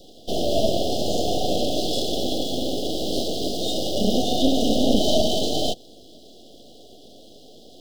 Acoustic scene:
subway station